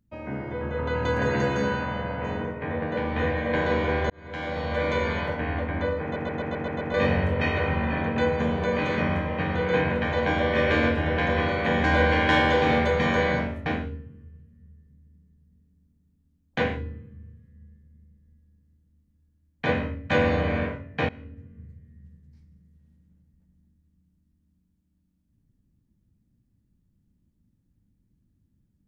Upright Piano Dark Random 3
Playing around trying to make dark atmospheres with an upright piano. Recorded with RODE NT4 XY-stereo microphone going into MOTU Ultralite MK3.
piano, dark, experimental, upright, small-room, Rode-NT4, xy-stereo, improvisation, close-mic